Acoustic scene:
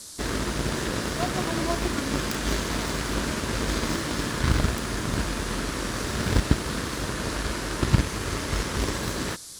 street